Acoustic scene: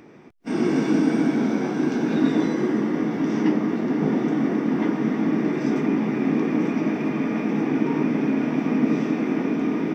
subway